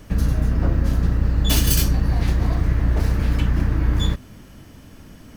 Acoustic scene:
bus